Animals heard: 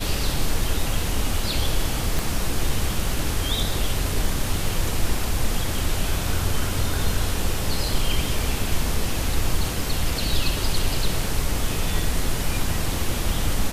Blue-headed Vireo, Ovenbird, Red-eyed Vireo